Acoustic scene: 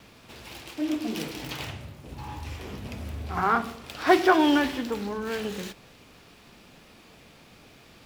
elevator